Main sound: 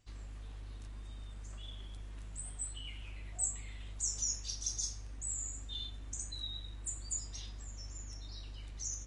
cat meow